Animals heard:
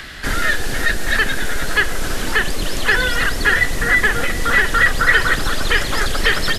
Erckel's Francolin, Hawaii Amakihi